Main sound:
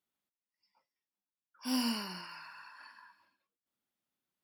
sigh